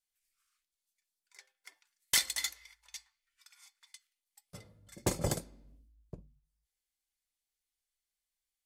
Pretty much what the file name says. Can't remember exactly what made the sound, or what I recorded it with. I think it was the hinge on a metal door.